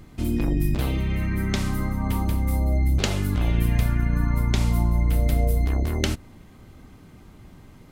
Psychic-Cm
A little 80s synth-pop loop I made, in the vein of seedy, neon, cyberpunk fiction.